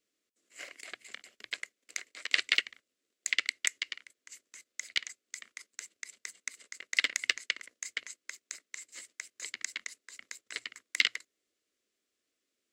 Palette Knife scraping paint from a Palette